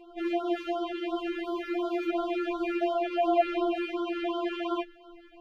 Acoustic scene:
subway station